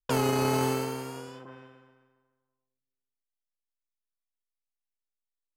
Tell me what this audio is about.
Blip Random: C2 note, random short blip sounds from Synplant. Sampled into Ableton as atonal as possible with a bit of effects, compression using PSP Compressor2 and PSP Warmer. Random seeds in Synplant, and very little other effects used. Crazy sounds is what I do.
110, acid, blip, bounce, bpm, club, dance, dark, effect, electro, electronic, glitch, glitch-hop, hardcore, house, lead, noise, porn-core, processed, random, rave, resonance, sci-fi, sound, synth, synthesizer, techno, trance